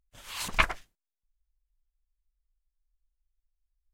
page-flip-10
heavy newspaper fliping by a high quaility sound